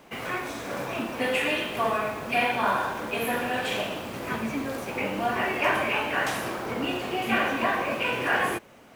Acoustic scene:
subway station